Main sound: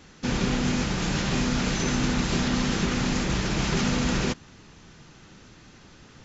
slide rail